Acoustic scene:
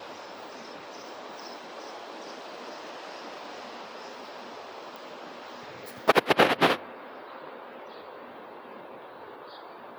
residential area